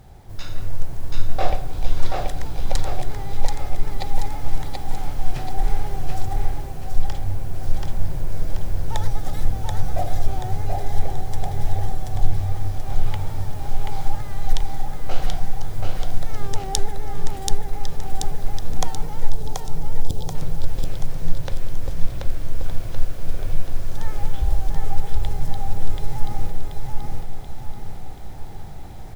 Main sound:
mosquito